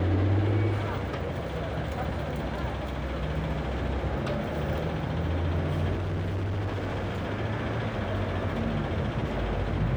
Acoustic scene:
street